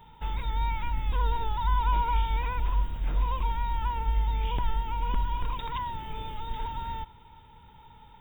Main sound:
mosquito